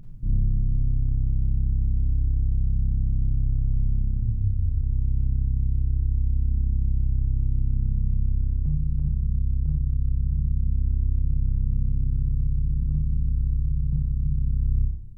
spooky ambience 1
A scary or dark ambient sound. Made in FL Studio with 3x Osc and SimSynth.
ambience, ambient, atmosphere, background, creepy, drone, horror, scary, synth